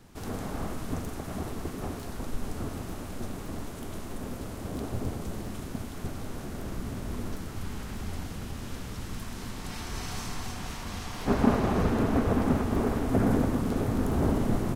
Rain Ambiance
An ambiance track of rain and some thunder taken while at school one night